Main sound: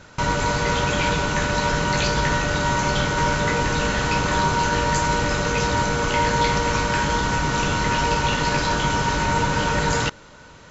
pump